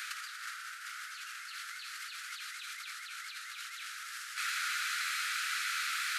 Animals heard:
Gray Catbird, Northern Cardinal